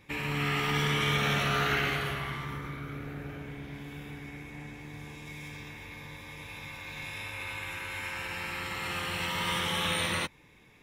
snowmobiles pass by various